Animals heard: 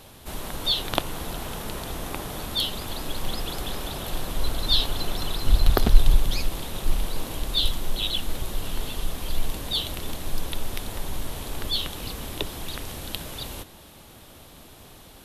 Eurasian Skylark, Hawaii Amakihi, House Finch